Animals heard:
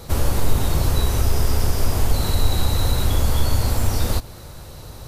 Winter Wren